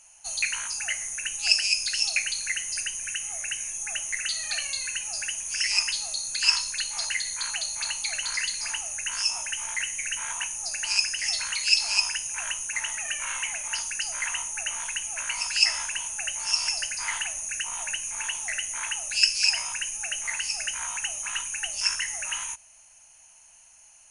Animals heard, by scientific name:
Dendropsophus minutus, Dendropsophus nanus, Leptodactylus podicipinus, Physalaemus albonotatus, Physalaemus cuvieri, Scinax fuscovarius